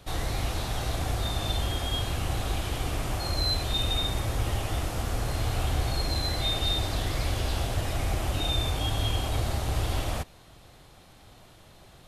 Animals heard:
Black-capped Chickadee, Ovenbird